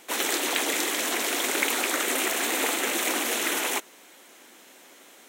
fountain.plvr
sound of water falling from a large fountain, some voices in background / agua cayendo de una fuente grande, algunas voces al fondo
binaural, field-recording, fountain, voice, water